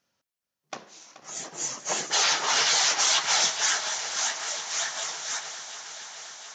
saw cutting wood
Just A saw noise made with a staple and a pizza box :)
basic-waveform, saw, saw-wave, waveform